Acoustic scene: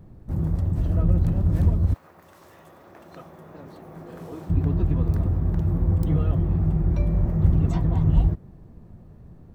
car